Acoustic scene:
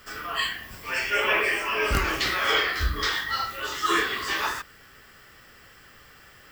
crowded indoor